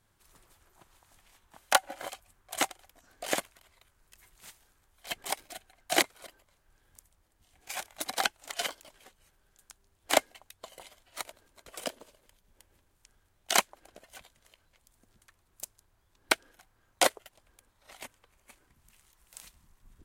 Using a shovel to dig a hole in very dry dirt. Recorded with a Zoom H5.
arid, dig, digging, dirt, dry, earth, field-recording, ground, hole, scraping, shovel, spade